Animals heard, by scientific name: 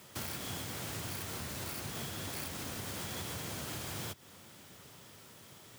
Modestana ebneri